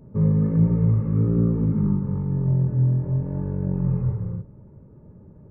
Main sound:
crying